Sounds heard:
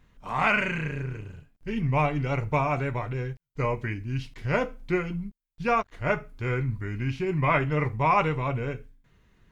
singing, human voice